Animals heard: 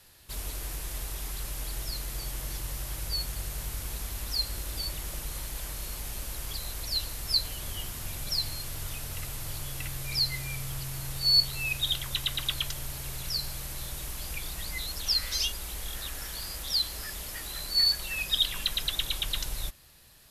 Eurasian Skylark, Hawaii Amakihi